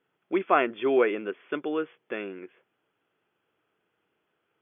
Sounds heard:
speech, human voice